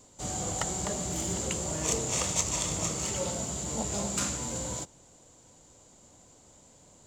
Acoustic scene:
cafe